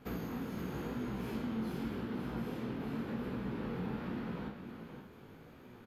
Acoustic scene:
subway